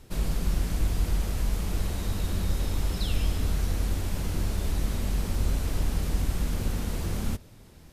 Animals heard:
Black-throated Green Warbler, Blue-headed Vireo, Winter Wren